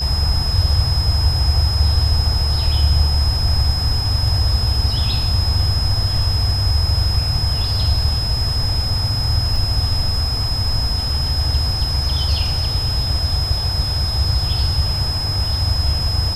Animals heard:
Ovenbird, Red-eyed Vireo